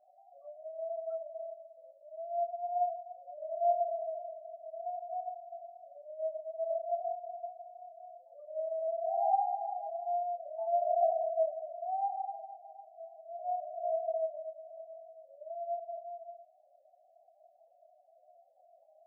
New Holland Honeyeaters (Phylidonyris novaehollandiae) slowed 32 times in edison.